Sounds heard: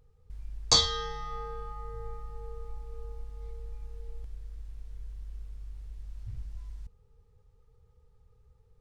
dishes and pots and pans, bell, domestic sounds and home sounds